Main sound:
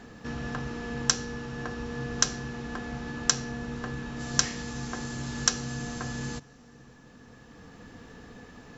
valve